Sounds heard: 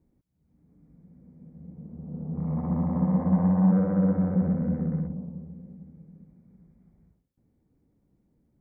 animal